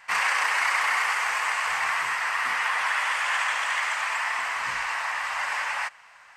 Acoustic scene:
street